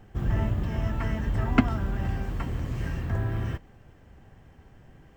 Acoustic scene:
car